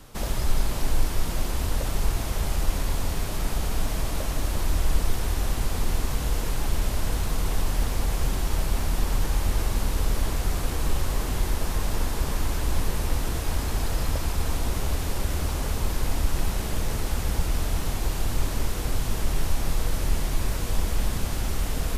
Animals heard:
Yellow-rumped Warbler